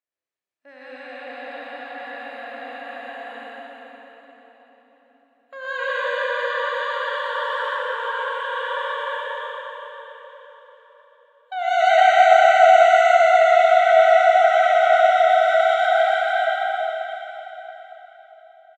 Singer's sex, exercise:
female, long tones